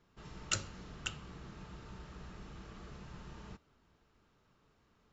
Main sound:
valve